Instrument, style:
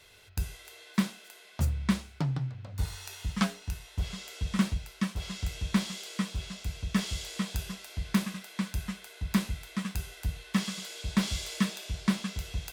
drum kit, rock